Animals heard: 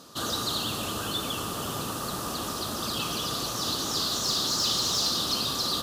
American Crow, Ovenbird, Red-eyed Vireo